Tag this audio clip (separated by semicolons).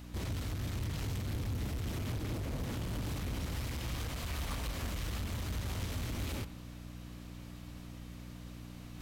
airplane; parc; plane